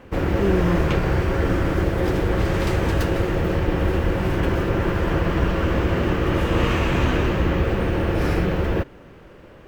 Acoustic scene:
bus